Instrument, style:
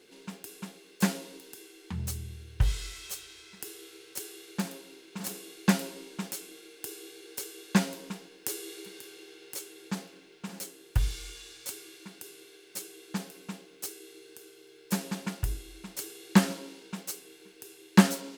drum kit, jazz